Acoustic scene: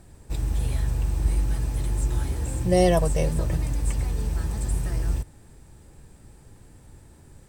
car